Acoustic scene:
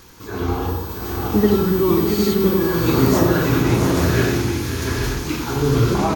restaurant